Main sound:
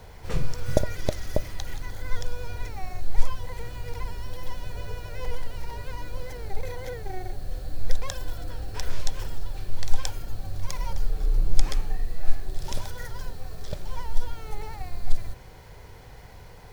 mosquito